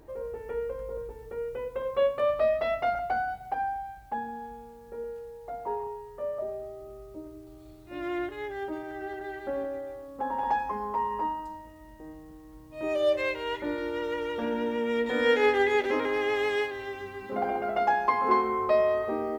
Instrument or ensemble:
accompanied violin